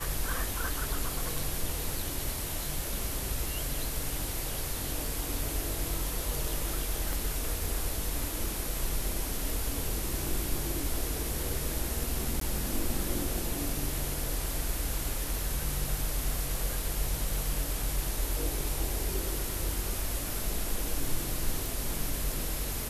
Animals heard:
Erckel's Francolin